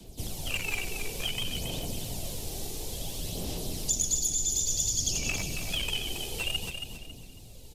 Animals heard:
American Robin, Downy Woodpecker, Red-eyed Vireo